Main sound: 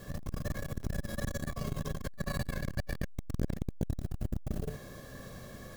mosquito